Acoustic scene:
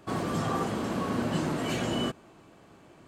cafe